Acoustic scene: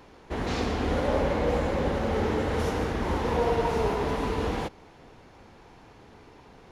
subway station